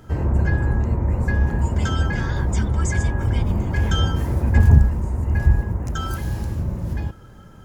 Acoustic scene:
car